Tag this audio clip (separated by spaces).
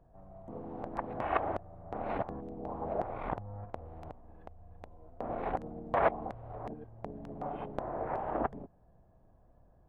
abstract broken digital electric freaky futuristic glitch machine mechanical noise sound-design strange